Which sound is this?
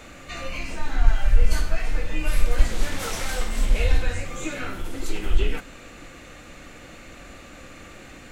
02TOMA 1 Tunel Calle 9 con 10 MAQUINAS Transmisión de tv Jorge Díaz
Sonido de máquinas, televisor de fondo. Trabajo realizado por el proyecto SIAS. Este trabajo se realizó con los estudiantes de Maestría en arte sonoro durante el módulo Paisaje sonoro.
Los registros sonoros fueron registrados por Jorge Díaz, Freddy guerra, Camilo Castiblanco y Lil Letona.
Mayo de 2019
objetos-sonoros, soundobject, paisaje-sonoro, soundscape